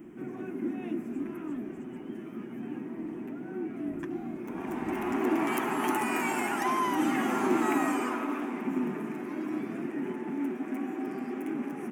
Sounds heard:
crowd, cheering, human group actions